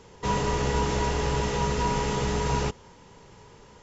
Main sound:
fan